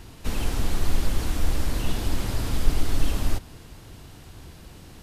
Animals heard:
Red-eyed Vireo